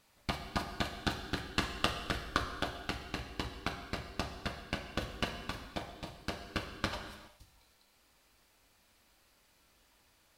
Balloon rubbing
Balloon, Bouncing, rubbing